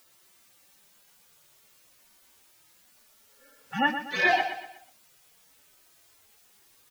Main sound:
sneeze